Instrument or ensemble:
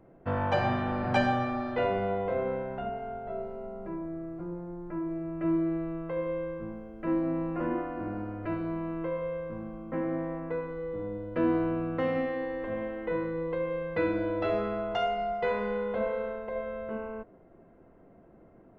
solo piano